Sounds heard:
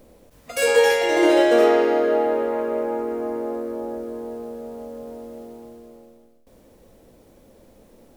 harp, musical instrument, music